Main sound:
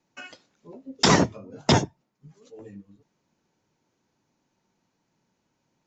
cough